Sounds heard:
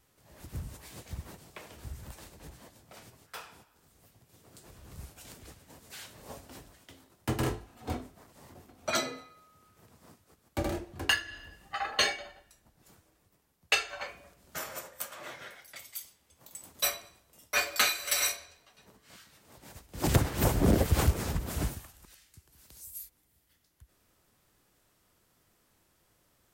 cutlery dishes, footsteps, light switch